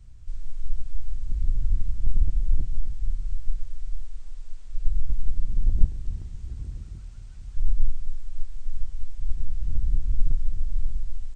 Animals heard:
Band-rumped Storm-Petrel